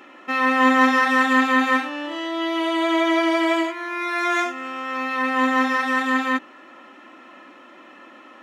Synthethic Violin
My keyboard Violin sound recorded with Music studio. Short phrase in D-